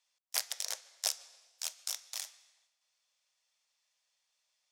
Electricity Sound
Made with Duct tape, reverb and pitch plugin.